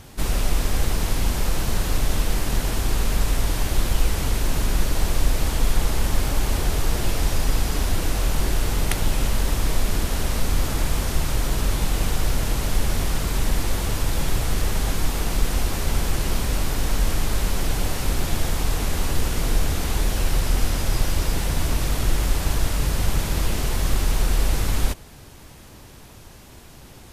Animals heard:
Yellow-rumped Warbler